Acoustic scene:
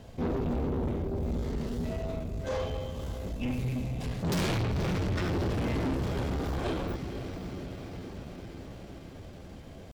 elevator